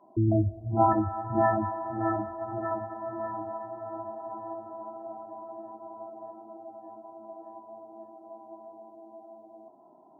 KFA20 100BPM
A collection of pads and atmospheres created with an H4N Zoom Recorder and Ableton Live
ambience, atmospheric, calm, chillout, chillwave, distance, electronica, euphoric, far, melodic, pad, polyphonic, soft, spacey, warm